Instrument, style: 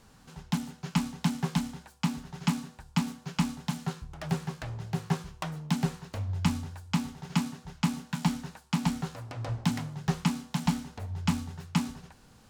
drum kit, neworleans